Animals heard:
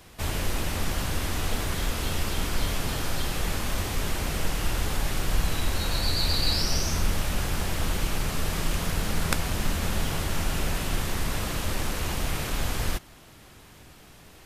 Black-throated Blue Warbler, Ovenbird